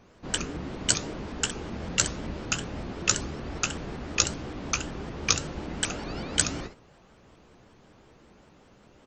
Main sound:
valve